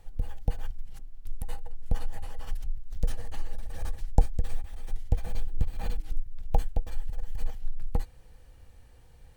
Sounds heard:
writing, domestic sounds and home sounds